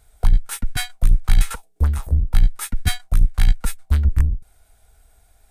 a maestro drum machine rhythm filtered through a digitech talker.
loop, drumloop, processed, filtered, vocoded